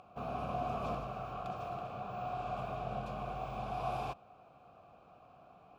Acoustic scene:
bus